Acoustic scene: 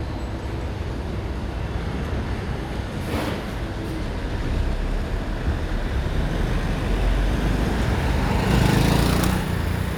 street